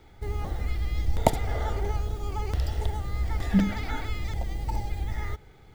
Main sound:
mosquito